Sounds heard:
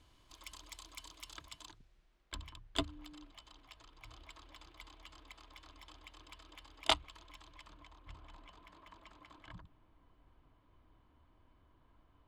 mechanisms